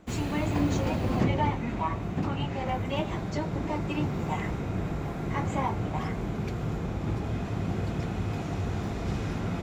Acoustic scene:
subway